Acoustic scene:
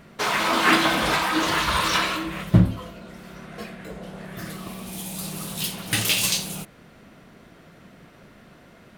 restroom